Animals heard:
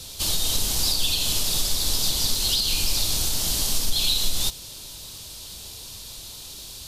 Eastern Wood pewee, Ovenbird, Red-eyed Vireo